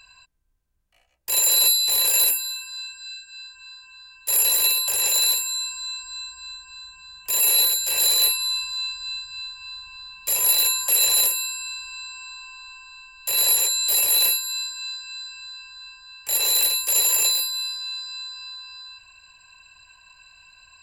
1ft dry 8 rings
60s, 70s, 746, 80s, analogue, GPO, Landline, office, phone, post, retro, telephone